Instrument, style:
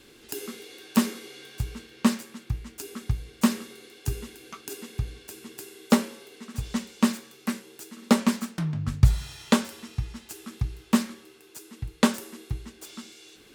drum kit, jazz